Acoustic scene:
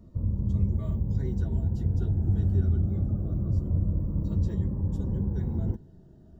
car